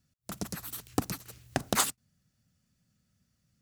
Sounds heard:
writing, domestic sounds and home sounds